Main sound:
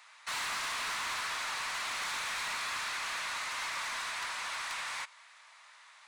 waves